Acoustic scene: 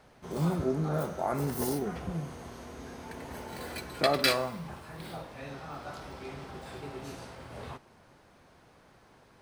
crowded indoor